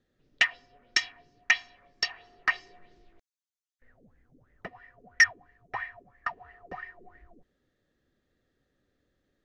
Treard Justine 2014-2015 SON-ENREGISTRER-3
Tracks> Add new> stereo tracks
Paste the third sound interesting
Insert a blank space 0.2 second between the two sounds.
Select the first sound
Effect> wahwah> LFO Frequency 1.5, dep LFO Phase 0 , Depth 70% , Amplify 10, and
30 shift wah.
Select the second sound
Effect> wahwah> LFO Frequency 1.5, dep LFO Phase 0 , Depth 60% , Amplify 10, and
0 shift wah.
spring, metal, echo